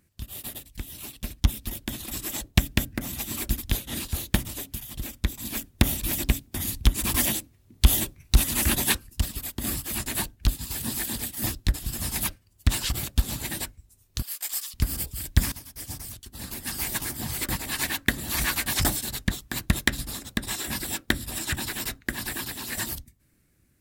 Pencil on paper scribbling.
Recorded with H5 Zoom with NTG-3 mic.